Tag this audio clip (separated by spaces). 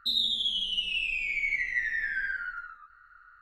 Whistle Dropping Falling Bomb